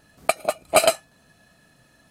Rolling Can 03
Sounds made by rolling cans of various sizes and types along a concrete surface.
steel, can, tin-can, rolling, tin, aluminium, roll